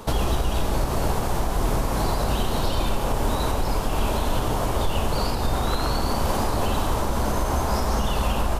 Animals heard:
Black-throated Green Warbler, Eastern Wood pewee, Red-eyed Vireo